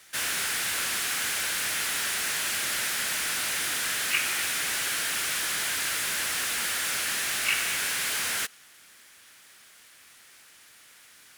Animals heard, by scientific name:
Barbitistes serricauda